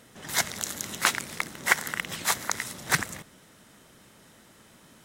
Walking on grass
forest, garden, grass, leafs, legs, tree, walk, walking